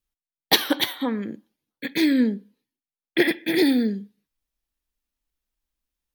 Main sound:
throat clearing